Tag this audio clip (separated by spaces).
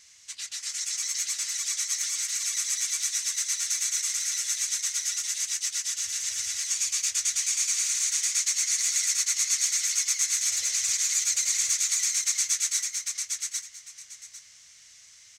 field-recording bird birdsong chimney swifts birds nature